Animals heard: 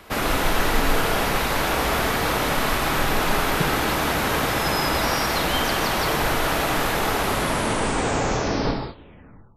White-crowned Sparrow